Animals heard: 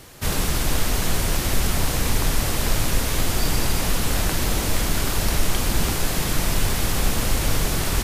Black-throated Green Warbler